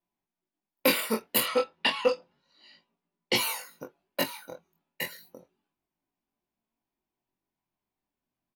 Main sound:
cough